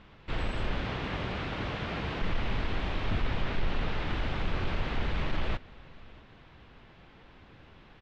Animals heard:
Golden-crowned Kinglet